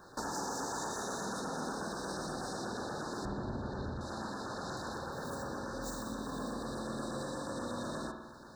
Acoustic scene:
street